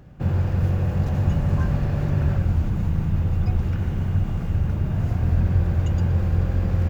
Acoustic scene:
car